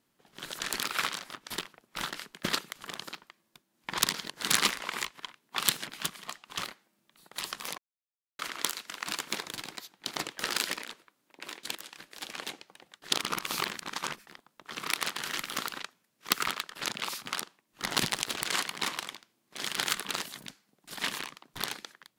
Newspaper / Paper Bag MAnipulation
Hand manipulation, thick paper bag.